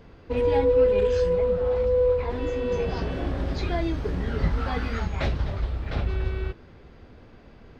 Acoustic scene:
bus